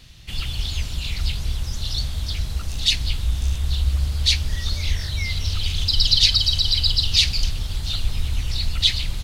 garden birds 02
Still in my garden, and the birds are singing. They really make you feel the summer breaking through a cold winter and spring.
This was recorded with a Sony HI-MD walkman MZ-NH1 minidisc recorder and a pair of binaural microphones.
garden, wind, binaural, birds